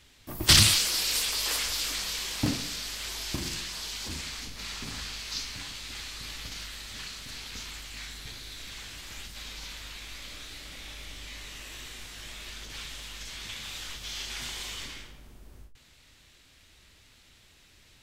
Balloon Flying Away
A balloon full of air takes a leave.
empty, air, flying-away, away, blow